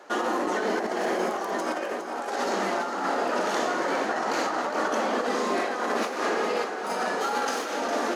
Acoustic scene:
crowded indoor